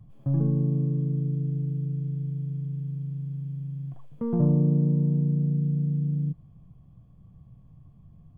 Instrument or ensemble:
electric guitar